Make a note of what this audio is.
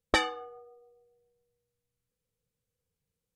hit - peanut can 12
Striking an empty can of peanuts.